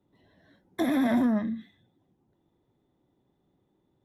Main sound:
throat clearing